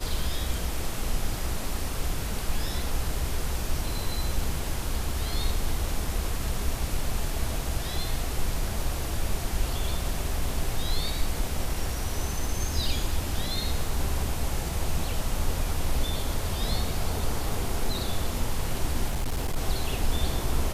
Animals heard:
Black-throated Green Warbler, Hermit Thrush, Ovenbird, Red-eyed Vireo